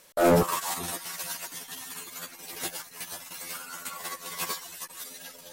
sound generated from an image
generated, image, b, cam, web